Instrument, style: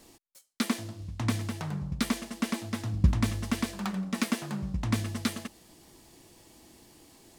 drum kit, rock